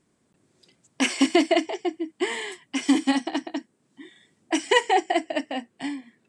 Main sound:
laughter